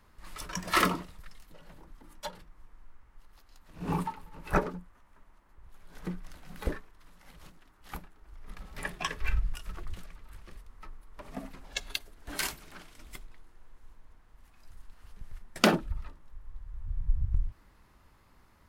Rumbling Boards, Tools etc.
moving some tools and boards